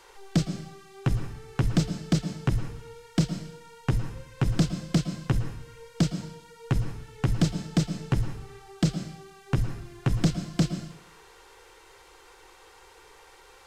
decent beat
Sad music, hip-hop beat.
beat, decent, drum, Hip-Hop, kick, music, rap